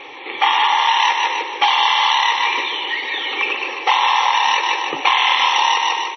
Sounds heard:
bird, wild animals, animal